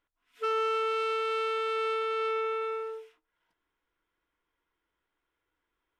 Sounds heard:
wind instrument and woodwind instrument, musical instrument, music